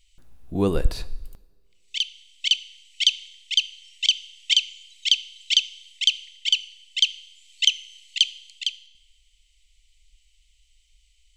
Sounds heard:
bird vocalization and bird call and bird song, bird, wild animals, animal